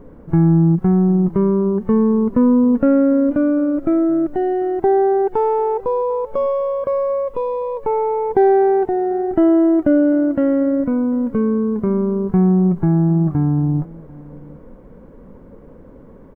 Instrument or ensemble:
electric guitar